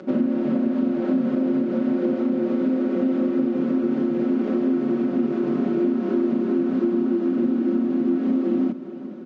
Ambient Wave Single - (8)
As the title applies, a single long ambient sound stretched to oblivion.